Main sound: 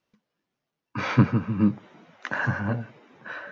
laughter